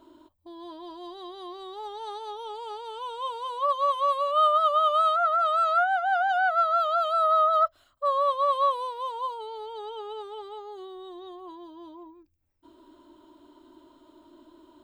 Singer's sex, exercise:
female, scales